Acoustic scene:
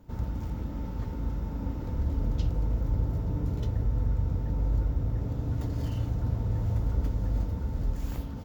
bus